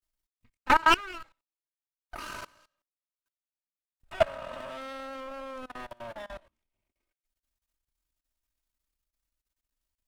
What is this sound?
Pain part 1: groan, torture, suffering, despair, man, male
torture, groan, suffering, male